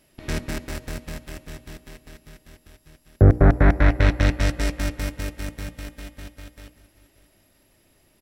synthepad from the yamaha an1-x
an1-x, synthepad, yamaha